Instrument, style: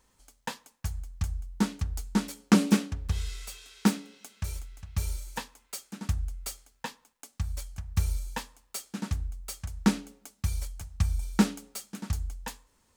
drum kit, funk